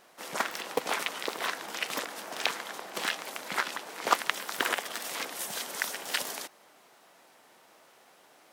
Going on a forest road gravel and grass
Recording while we're walking on a forest road
with both gravel and grass.
footstep, step, footsteps, steps, walking, forest, walk, grass, foot, gravel, feet